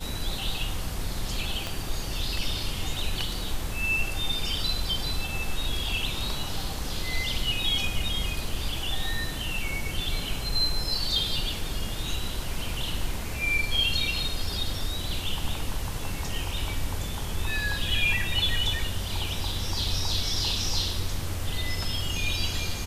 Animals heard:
Eastern Wood pewee, Hermit Thrush, Ovenbird, Red-eyed Vireo